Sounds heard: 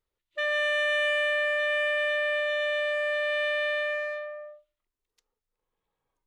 wind instrument and woodwind instrument, musical instrument, music